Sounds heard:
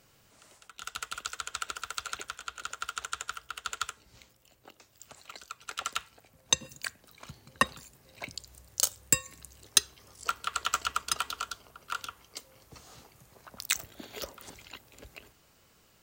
cutlery dishes, keyboard typing